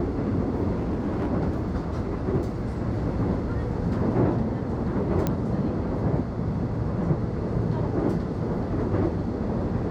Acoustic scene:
subway